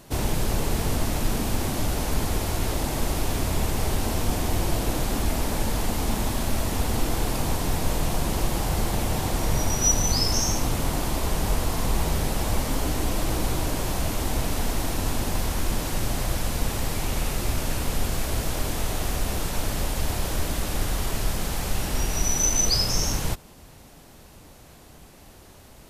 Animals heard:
Black-throated Green Warbler